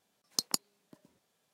A non edited click sound effect
click, clicking, clicks, mouse, typing, keyboard, computer